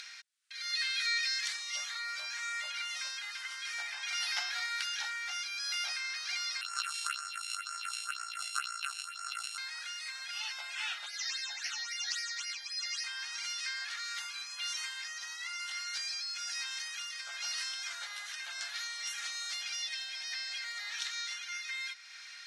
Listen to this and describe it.
Bagpipers playing at an outdoor Irish festival
St-Patricks-Day, Bagpipes, music